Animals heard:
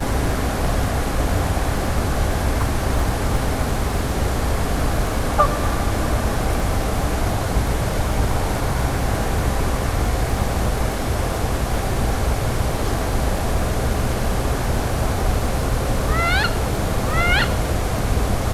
Canada Goose, Wood Duck